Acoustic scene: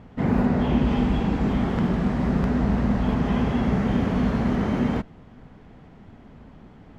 subway station